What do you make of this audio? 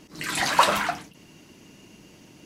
water flicks splash 167
drip, water, drop, splash